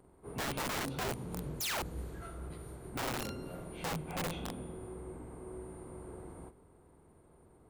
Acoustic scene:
elevator